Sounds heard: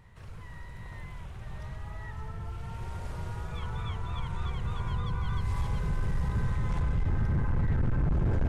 gull and seagull, waves and surf, siren, alarm, bird, wild animals, animal, ocean, water